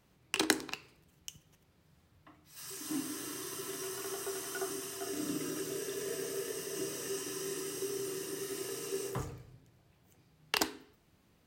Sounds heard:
running water